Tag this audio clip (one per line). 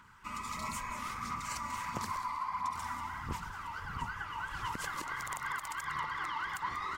clicks
drone
sculpture
siren
steel
strings
traffic
vibration
wind